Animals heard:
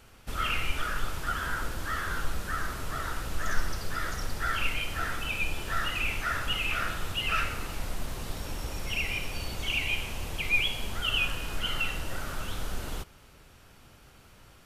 American Crow, American Robin, Black-throated Green Warbler, Chimney Swift